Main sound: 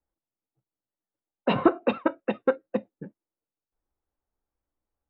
cough